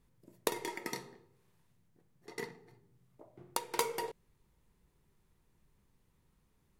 can-falling01
A can falling.
falling, bounce, bouncing, fall, can